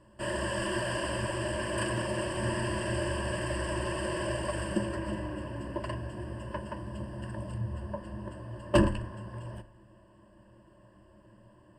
Pulls up and Parks Car
Car pulling up
car, vehicle, engine